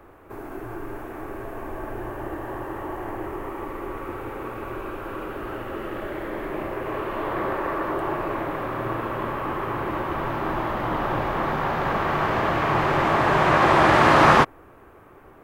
Cars and trucks passing on a highway - stereo recording
Recorded in 2002
Tascam DAT DA-P1 recorder + Senheiser MKH40 microphones
Cars, trucks, highway